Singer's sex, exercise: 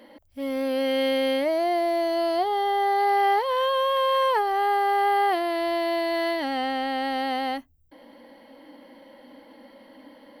female, arpeggios